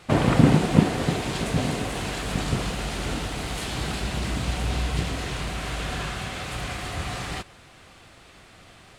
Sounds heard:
thunder, rain, water, thunderstorm